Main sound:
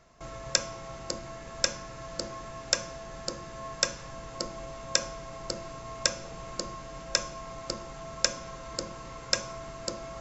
valve